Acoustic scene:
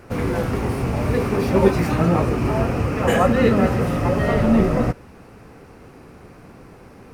subway